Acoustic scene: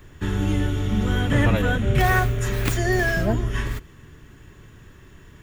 car